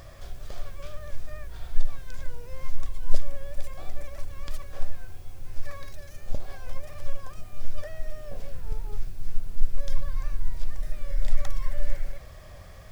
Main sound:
mosquito